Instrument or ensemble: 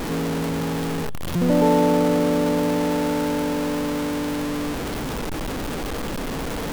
electric guitar